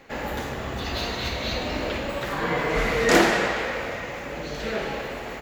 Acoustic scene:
subway station